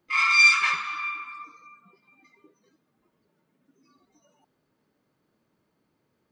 Gnashing of metal
sound from downtown of the Kyiv, Ukraine
foley, grinding, INDUSTRIAL